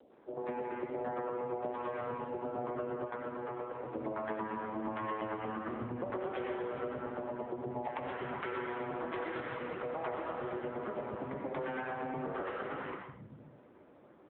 130 bpm - Banjo Arppegiated ( processed )
Created with Stream Pipe by Reaktor. Just a simple Banjo Arppegiated and processed with Eqing and Compression ....
Arppegiated, Banjo, Loop, Percussion, Melody